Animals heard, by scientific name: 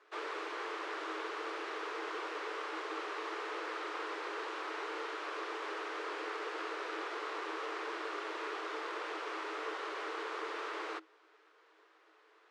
Isophya clara